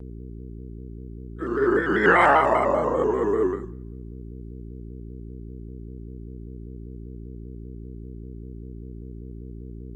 Heavy metal scream I recorded, I added a little bit of reverb, did a noise reduction, and added a low pass filter to make it a bit more pretty.